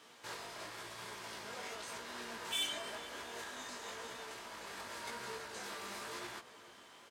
In the Taxi
2014/11/24 - Cairo, Egypt
5pm - In a Taxi.
Traffic. Drivers. Bikes. Horns.
Background music
ORTF Couple